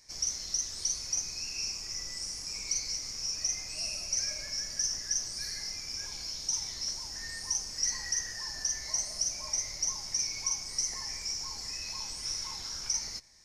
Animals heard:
Black-faced Antthrush, Black-tailed Trogon, Dusky-capped Greenlet, Hauxwell's Thrush, Paradise Tanager, Plumbeous Pigeon, Spot-winged Antshrike, Thrush-like Wren, Wing-barred Piprites